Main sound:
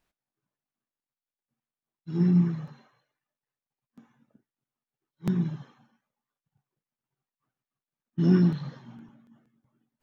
sigh